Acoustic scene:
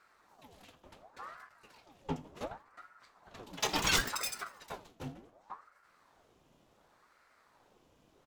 kitchen